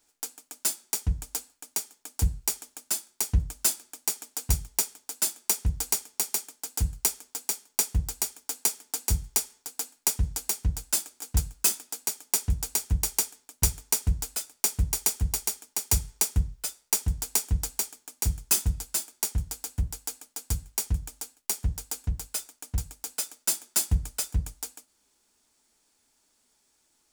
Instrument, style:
drum kit, afrocuban